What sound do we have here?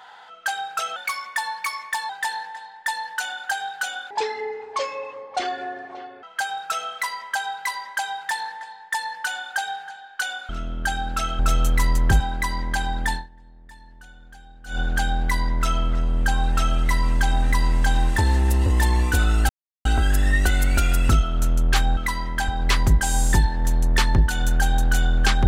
flutey loops
the intro arp sound is the tram bell, the pan flute used throughout is spliced from three different sounds, the 808ish bass is a processed sine wave, and the taiko rim and shotgun sounds are used as transition effects.
enjoy!
music, instrumental, bells, loop, 90bpm, flute, drum, drums, pan-flute, hip-hop, gun-shot, trap, beat